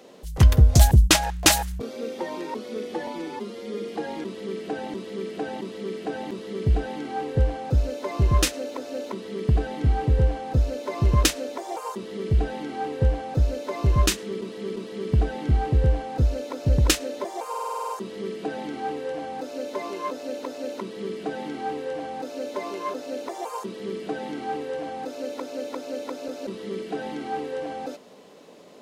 A lo-fi beat.